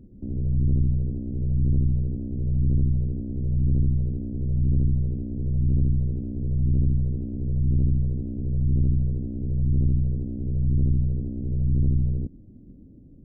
Electric background, where you can hear a very similar motor with electromagnetic noise interference.